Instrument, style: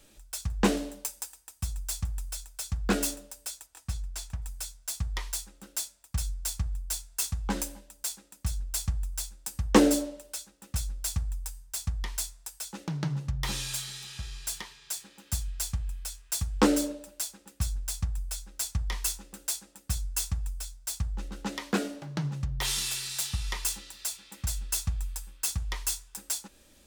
drum kit, afrocuban